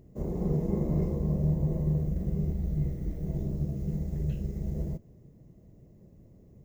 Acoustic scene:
elevator